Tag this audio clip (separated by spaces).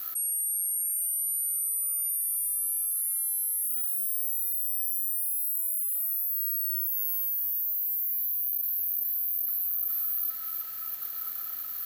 sample production music shot synth single short piano Smooth electronica one effect effects